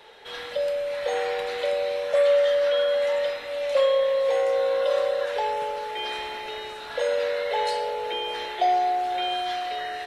christmas decoration praktiker191210
19.12.2010: about 19.00. Praktiker supermarket in M1 Commercial Center in Poznan on Szwajcarska street. The sound of christmas decoration.